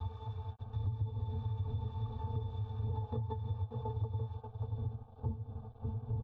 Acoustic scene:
kitchen